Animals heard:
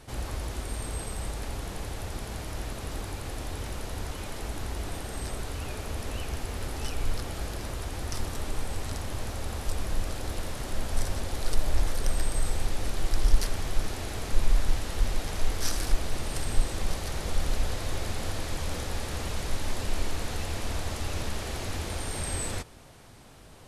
American Robin